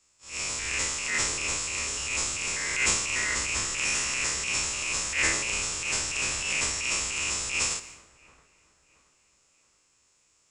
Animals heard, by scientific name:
Boana bischoffi, Sphaenorhynchus surdus